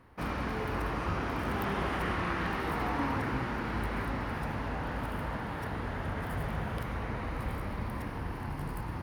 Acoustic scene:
street